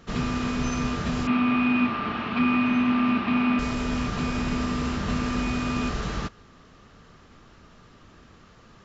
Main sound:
slide rail